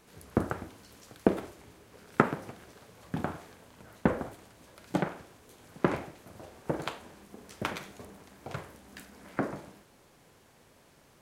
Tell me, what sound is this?
Footsteps on wooden floor. Recorded inside a large wooden goahti at Ylläskaltio hotel in Äkäslompolo, Finland.